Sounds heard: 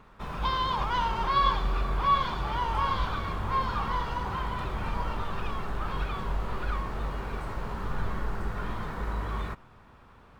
gull and seagull, bird, wild animals, animal